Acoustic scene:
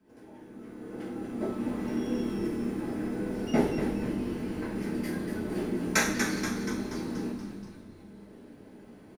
cafe